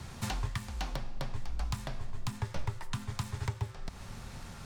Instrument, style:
drum kit, funk